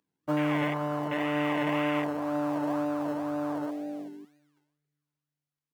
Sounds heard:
bowed string instrument, musical instrument, music